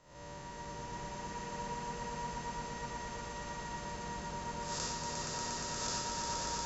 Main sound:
valve